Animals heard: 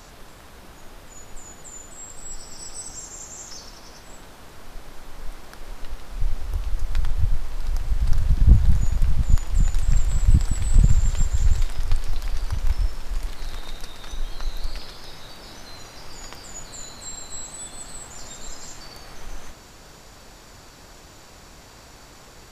Black-throated Blue Warbler, Golden-crowned Kinglet, Northern Parula, Winter Wren